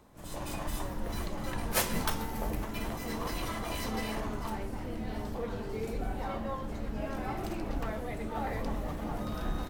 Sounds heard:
mechanisms